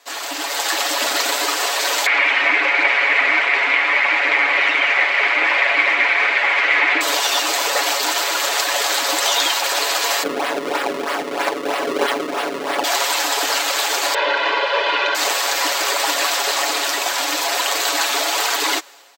The sound of a river, including some background sounds like birds. The river is medium in size with a good amount of force, but not the most furious river in the world. The water was rushing over stones. Recorded in Australia, and looped in REAPER.
Have a sound request?